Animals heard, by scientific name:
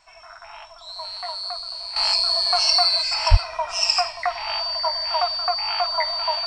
Dendropsophus minutus, Elachistocleis matogrosso, Phyllomedusa sauvagii, Physalaemus albonotatus, Physalaemus nattereri, Scinax fuscovarius